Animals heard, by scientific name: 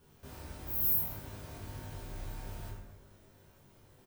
Poecilimon sanctipauli